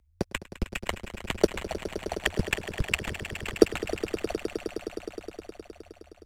Light electronic percussion loop.